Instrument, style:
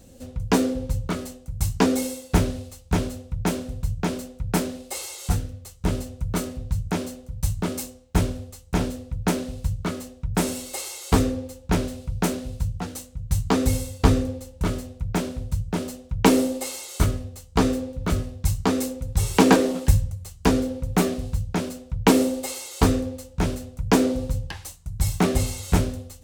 drum kit, neworleans